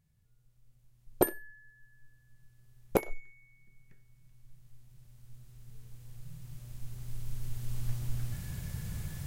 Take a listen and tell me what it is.
Raw take of unedited hits of a toy plastic piano recorded with a clip on condenser and an overhead B1 at various pan pot positions on the mixer.
piano, instrument, toy, multisample